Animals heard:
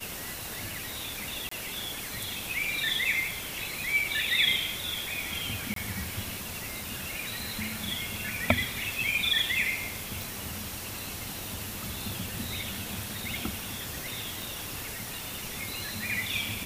White-browed Robin-Chat